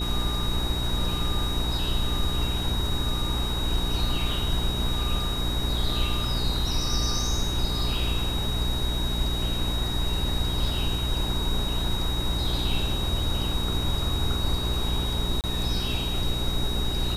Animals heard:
Black-throated Blue Warbler, Blue Jay, Red-eyed Vireo